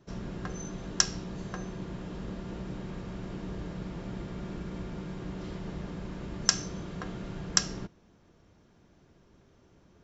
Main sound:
valve